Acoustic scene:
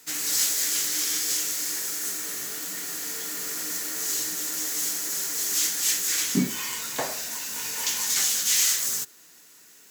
restroom